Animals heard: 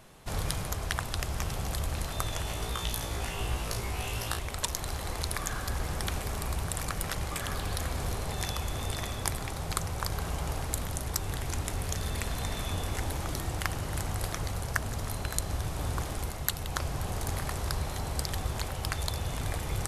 Blue Jay, Great Crested Flycatcher, Red-bellied Woodpecker